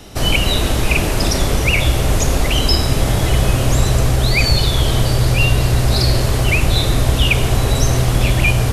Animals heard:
Eastern Wood-Pewee, Gray Catbird